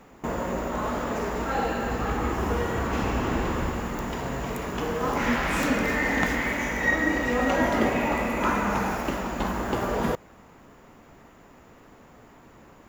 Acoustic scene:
subway station